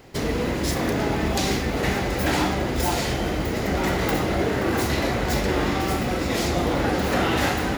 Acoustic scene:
crowded indoor